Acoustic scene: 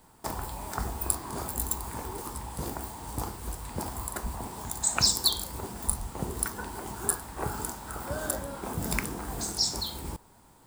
park